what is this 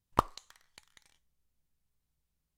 Removing a spray paint cap, take 3.